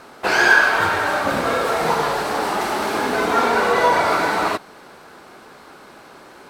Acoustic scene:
crowded indoor